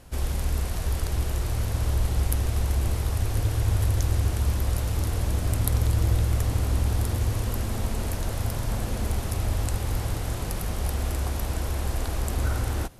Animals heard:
American Crow